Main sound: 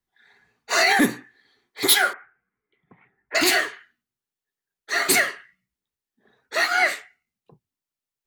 sneeze